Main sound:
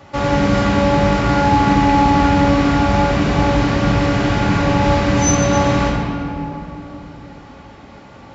fan